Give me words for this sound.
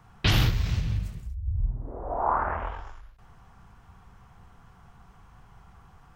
Sampled from my beloved Yamaha RM1x groovebox (that later got stolen during a break-in).
atmospheric, effect, fx, noise, odd, sample, sci-fi, space, strange, weird, Yamaha-RM1x